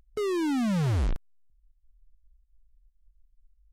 boom sine tenor
Sine boom made by unknown recordings/filterings/generatings in Audacity. From a few years ago.
Boom, Fall, Sine, Tenor